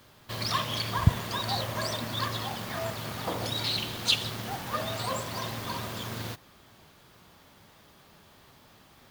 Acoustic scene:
park